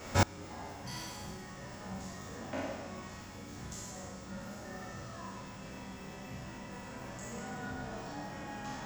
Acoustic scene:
cafe